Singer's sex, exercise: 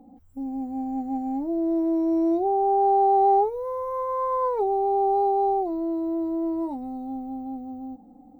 male, arpeggios